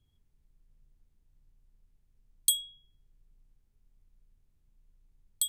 200809-SHOT GLASS STRIKES
-Shot glass clanking and striking